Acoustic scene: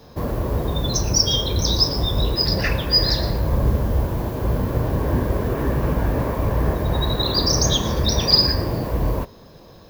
park